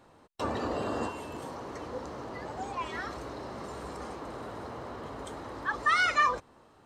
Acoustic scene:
park